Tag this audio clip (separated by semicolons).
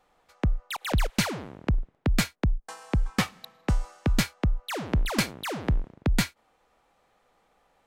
dubstep; laser; lasergun; spaceship; 120bpm; delay; drum; synthesizer